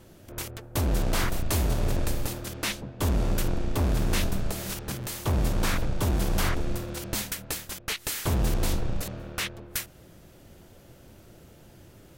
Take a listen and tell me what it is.
Noisy analog drum loop made with a distorded kick/snare, the stab is made using a Minimoog with soft reverb